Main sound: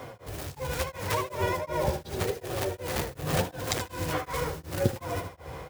mosquito